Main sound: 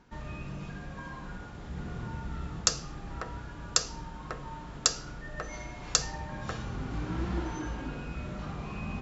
valve